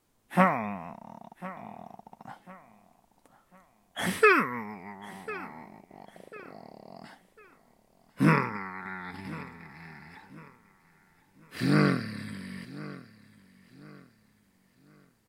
old ninja grunt
groan, ninja, groaning, grunt, master, moaning